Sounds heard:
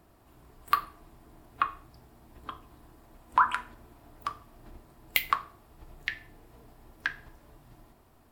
drip, liquid